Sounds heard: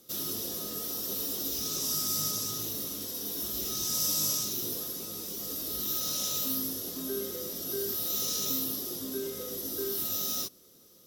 phone ringing, vacuum cleaner